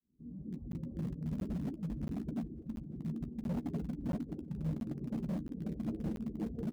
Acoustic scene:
subway